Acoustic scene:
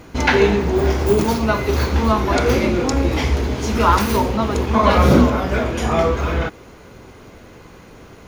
restaurant